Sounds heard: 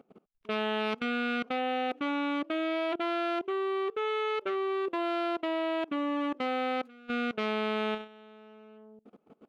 wind instrument and woodwind instrument, musical instrument, music